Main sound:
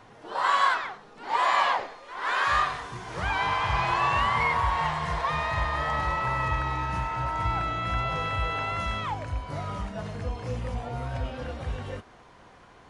shout